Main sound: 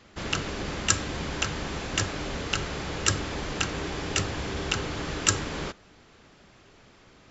valve